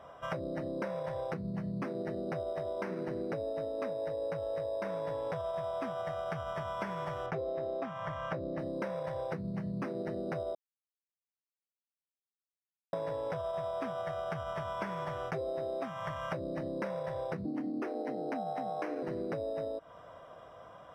8 bit game loop 009 simple mix 3 long 120 bpm
bpm, synth, gameloop, free, loop, nintendo, loops, 8-bit, 120, 8-bits, 8, sega, electronic, gamemusic, bit, beat, 8bitmusic, electro, drum, game, gameboy, music, bass, josepres, mario, 8bit